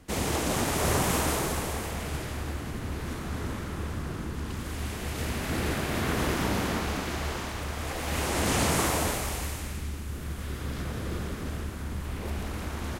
A fine stereo recording -in my opinion, of the North Sea in Denmark on a warm summerday last year. Nothing else just waves. Recorded with my SP-BMC-12 Sound Professionals Binaural Microphones and a minidisc. Very nice with headphones -good for relaxing and calming the mind :-)
test, water